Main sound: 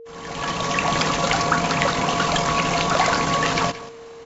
pump